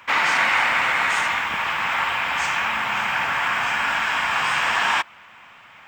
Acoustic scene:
street